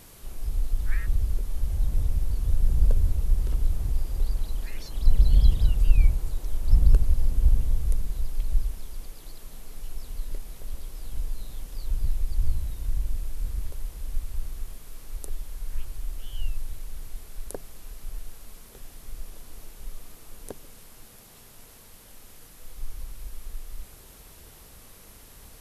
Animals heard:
Chinese Hwamei, Eurasian Skylark, Hawaii Amakihi